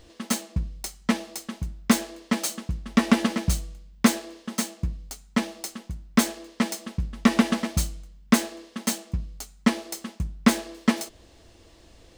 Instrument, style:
drum kit, funk